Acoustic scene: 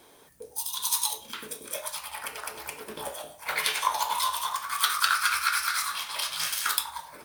restroom